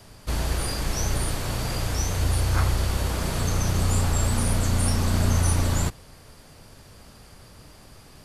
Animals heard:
Chestnut-capped Brushfinch